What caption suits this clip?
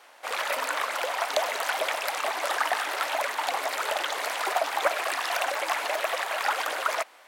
Small River 1 - Slow - Close
Collection of 3 places of a smaller river, sorted from slow/quiet to fast/loud.
each spot has 3 perspectives: close, semi close, and distant.
recorded with the M/S capsule of a Zoom H6, so it is mono compatible.
water-flowing, stream, water, perspectives